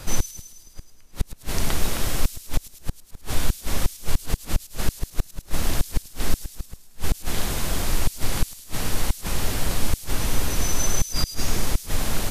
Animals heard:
Black-throated Green Warbler